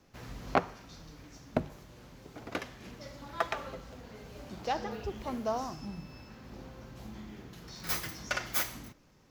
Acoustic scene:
restaurant